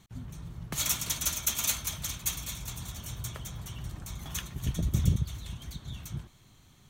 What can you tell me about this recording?
shaking chain link fence vibration
The shaking of a chain link, metal fence.
chain, chain-link, chainlink, clinking, metal, metallic, motion, rattle, rattling, shake, shaking, vibration